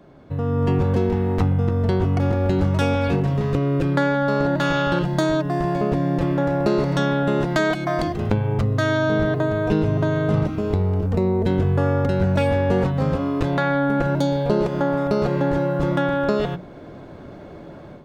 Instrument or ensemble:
acoustic guitar